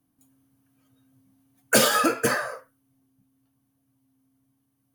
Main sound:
cough